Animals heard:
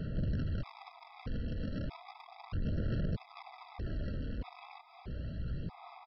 Great Crested Flycatcher